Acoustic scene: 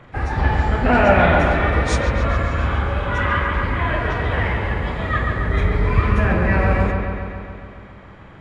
residential area